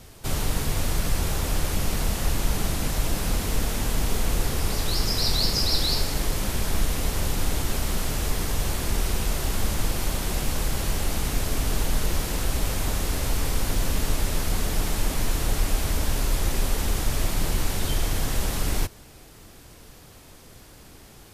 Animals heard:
Blue-headed Vireo, Common Yellowthroat